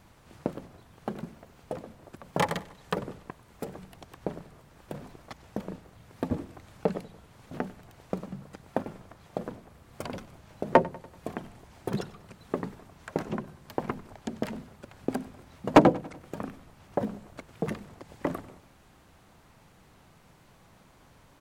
Footsteps with boots on sand to a wood walkway next to a beach.